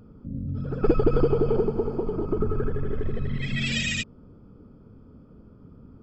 really messed up audio of me talking you cant even tell so it sounds like an alien and i added a droning to give it a good feel